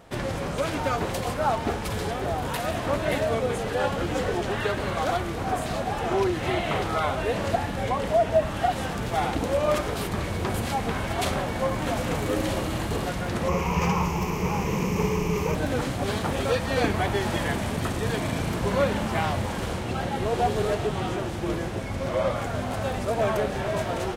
market ext night on busy boulevard voices and scratchy steps and throaty motorcycles pass nice textures1 Kampala, Uganda, Africa 2016
Africa, boulevard, busy, ext, market, motorcycles, night, people, steps, Uganda, voices